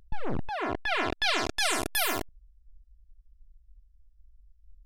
Fading-in pews
Pews that fade in at the beginning. Can be used when you complete certain tasks in a pinball game. Created using SFXR
8-bit, console, game, games, old, sfx, sfxr, sounds, video